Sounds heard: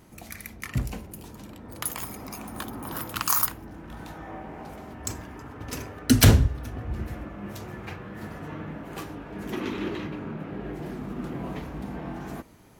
door open close, footsteps, keychain